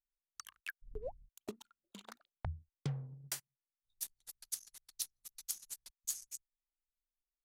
Po-33 Drum Kit Wet
(The Po-33 splits one sound file into a kit of 16 sounds. Hence why a sample pack like this is appreciated)
Hope you enjoy :)
percussion, sampler, samples, sample-pack, 33, wet, po33, Operator, drum, kit, samplepack, water, Teenage-engineering, Pocket, Po-33